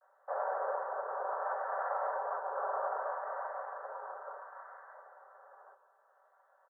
Strong winds sound effect
A blizzard/windy sound effect
Windy, Sea, Blizzard